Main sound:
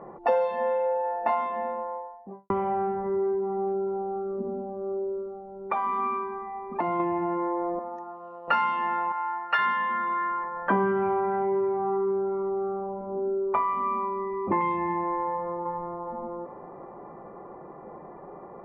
piano